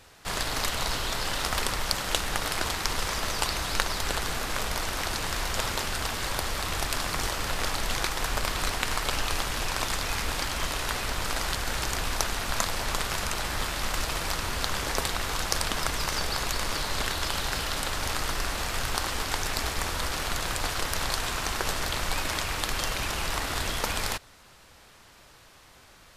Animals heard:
Chestnut-sided Warbler, Ovenbird